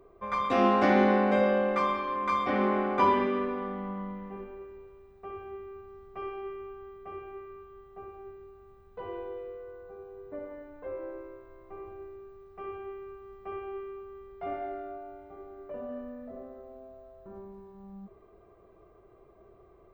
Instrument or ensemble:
solo piano